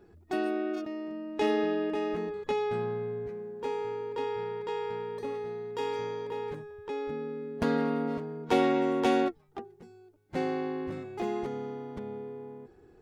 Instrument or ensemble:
acoustic guitar